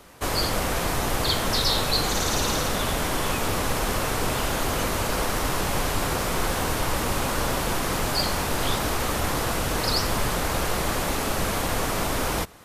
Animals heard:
Dusky Flycatcher, Fox Sparrow